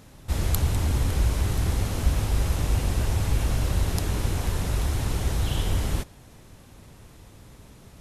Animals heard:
Red-eyed Vireo